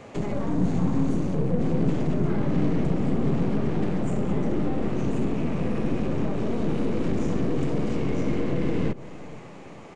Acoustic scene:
subway station